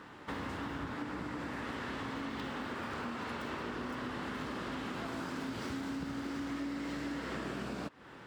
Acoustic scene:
street